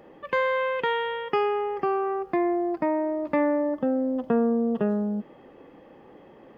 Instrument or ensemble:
electric guitar